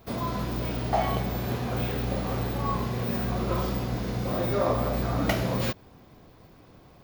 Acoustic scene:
cafe